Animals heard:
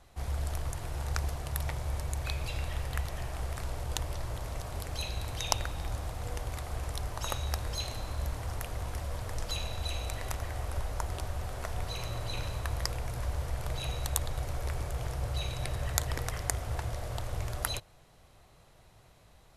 American Robin